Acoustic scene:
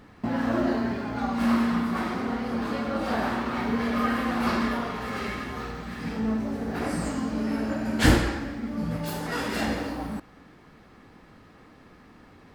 cafe